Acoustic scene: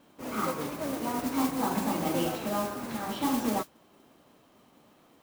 subway station